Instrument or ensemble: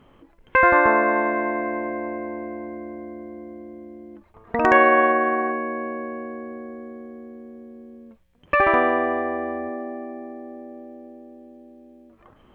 electric guitar